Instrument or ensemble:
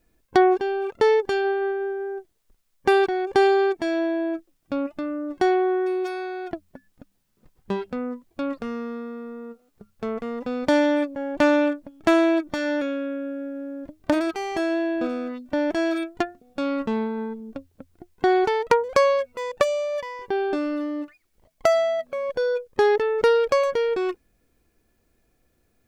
acoustic guitar